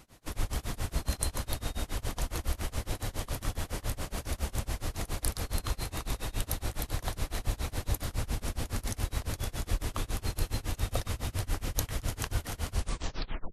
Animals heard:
American Crow, Black-capped Chickadee